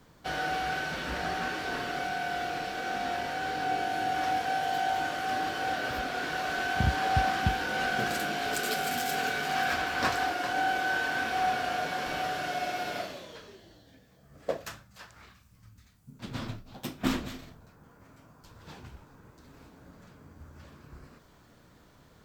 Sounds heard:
footsteps, vacuum cleaner, window open close